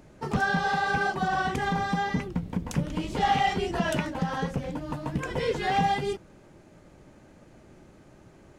dec2016 mass sing Kenya Turkana Todonyang
mass singing of local Turcana people
under the acacia trees
africa, mass, sing